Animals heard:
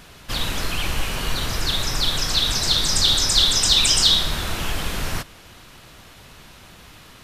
Ovenbird, Red-eyed Vireo